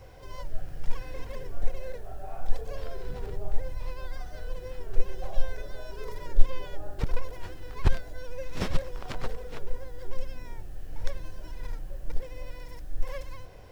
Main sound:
mosquito